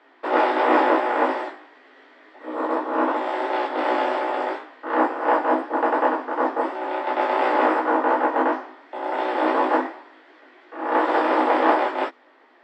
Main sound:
jackhammer